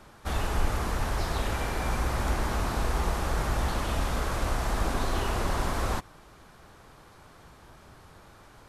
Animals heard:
Blue Jay, Red-eyed Vireo